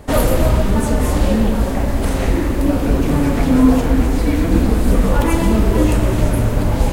-134 OLOMUC calm university square doors strange gate Olomuc
Recording from a university square at Olomuc.
gate, talks